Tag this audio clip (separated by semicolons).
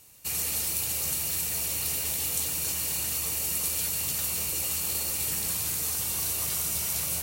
water; shower; 16bit; field-recording